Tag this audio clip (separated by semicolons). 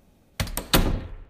latch; closing; doorknob; door